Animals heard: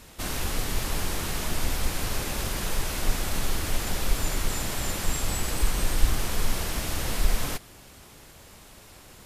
Golden-crowned Kinglet